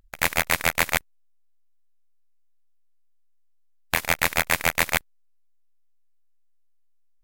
A short electronic noise loosely based on a frog croaking in the yard.